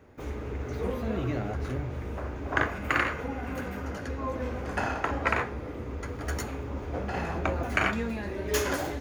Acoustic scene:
restaurant